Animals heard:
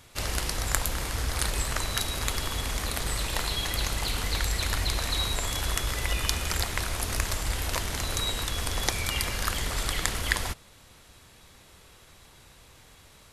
Black-capped Chickadee, Northern Cardinal, unidentified bird